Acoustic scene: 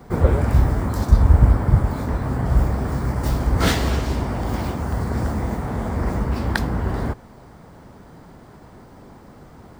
residential area